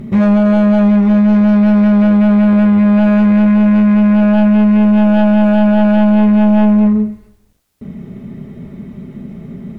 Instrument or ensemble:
cello